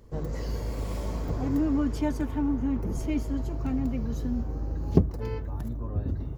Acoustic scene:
car